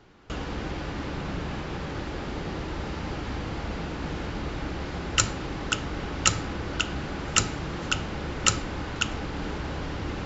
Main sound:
valve